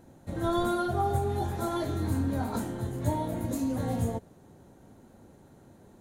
taipei street karaoke
woman singing karaoke in a street in taiwan
city, field-recording, karaoke, people, singing, soundscape, street, voice